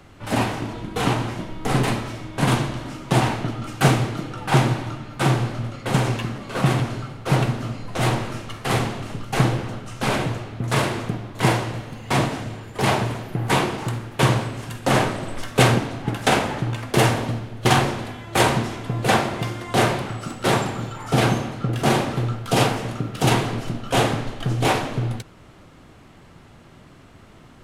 Street protest due to electrical power shutdown, Buenos Aires, Feb. 2015
Aires, batucada, Buenos, gritos, protesta, Riot, street-protest